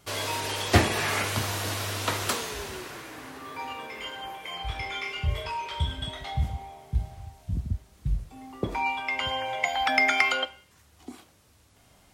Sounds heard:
footsteps, phone ringing, vacuum cleaner